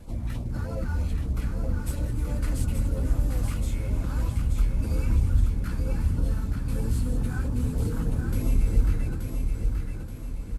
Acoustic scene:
car